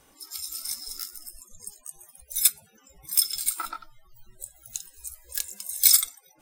playing around with some chains